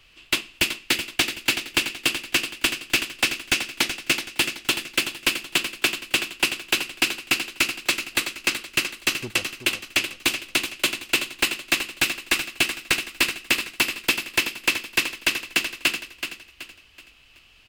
Sense dengeln
sharpening a scythe on an anvil
3d-recording, anvil, binaural, country, country-life, countryside, field-recording, scythe, sharpening, village